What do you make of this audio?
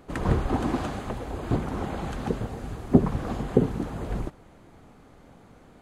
Dhow sailing on Indian Ocean. Lamu, Kenya. Wood squeezing. Waves.